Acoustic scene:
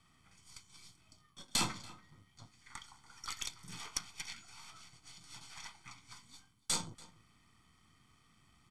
kitchen